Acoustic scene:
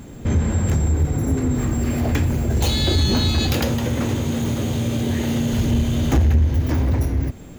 bus